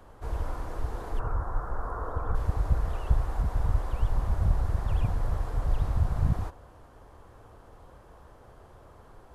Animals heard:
Red-eyed Vireo